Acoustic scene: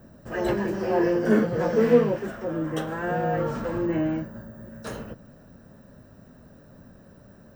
elevator